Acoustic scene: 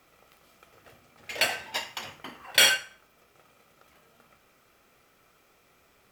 kitchen